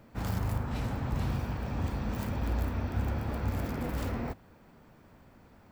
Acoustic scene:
residential area